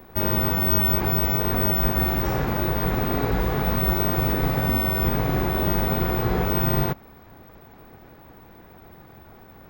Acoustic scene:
elevator